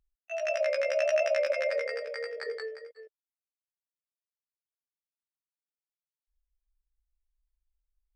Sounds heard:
marimba and xylophone, mallet percussion, percussion, musical instrument, music